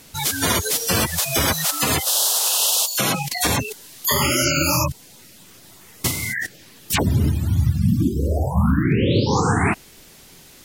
It was a selfie with my cat Alaska, altered in photopaper and p5.